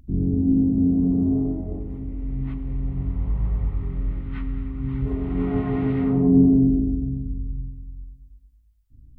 Dub Techno Loop
Loopable mutated electronic chord for dub techno. Deep electronica.
Please check up my commercial portfolio.
Your visits and listens will cheer me up!
Thank you.
ambient, dub, dub-techno, loop, melodic, sfx, sound-effect, techno